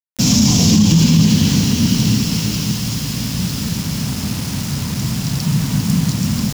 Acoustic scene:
street